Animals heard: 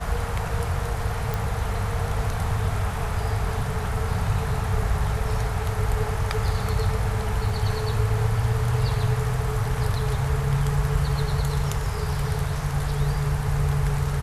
American Goldfinch